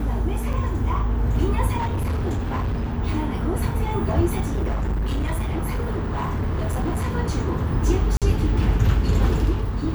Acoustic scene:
bus